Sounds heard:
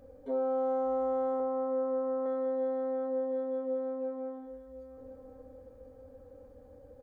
wind instrument and woodwind instrument, musical instrument, music